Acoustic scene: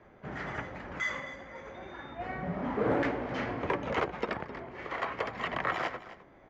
restaurant